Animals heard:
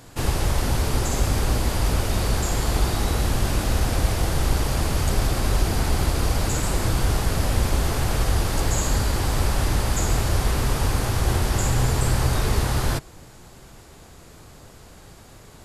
unidentified bird